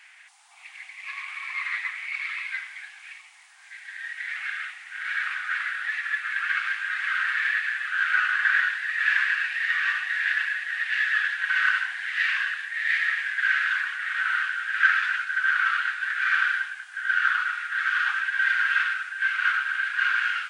240731 the-semen-incident creepy-breathing Cleaned
I took the_semen_incident's file "creepy_breathing" and removed a bunch of noise from it.
breathing, ghostly, evp, creepy, ghost, whistling, lo-fi, wind, spooky